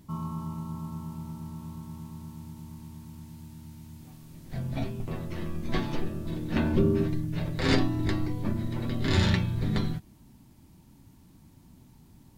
prepared-guitar
Some improvised, prepared guitar
improv, improvisation, guitar, Prepared